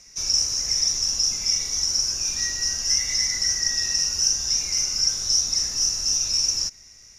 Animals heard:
Black-faced Antthrush, Fasciated Antshrike, Hauxwell's Thrush